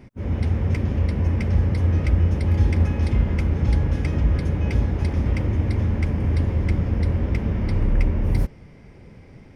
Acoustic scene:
car